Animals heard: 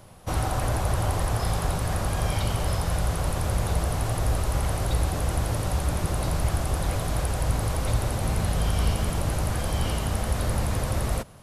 Blue Jay